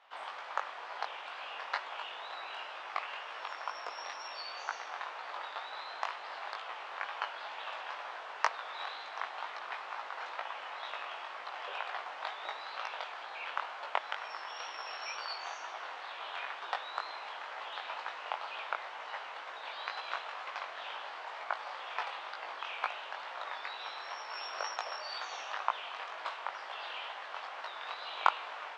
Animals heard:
Black-throated Green Warbler, Eastern Wood pewee, Red-eyed Vireo